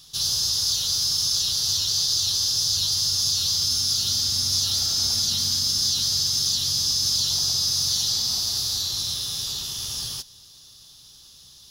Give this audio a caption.
Cicadas in Kansas USA